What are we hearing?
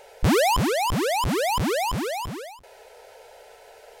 shipdestpart1-chiptone
8-bit, 8bit, chippy, chiptone, lo-fi, retro, vgm, video-game, videogame